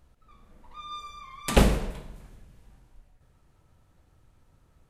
This sound is when someone goes in the bathroom and closes the door.
CS12, upf